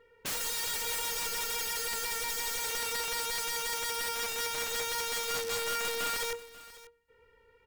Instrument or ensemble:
cello